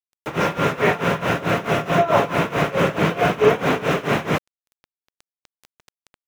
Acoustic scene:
subway